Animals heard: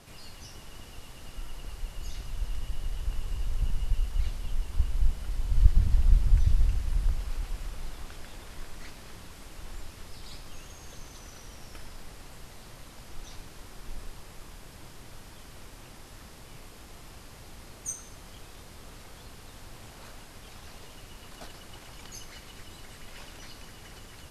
Black-headed Saltator, Rufous-tailed Hummingbird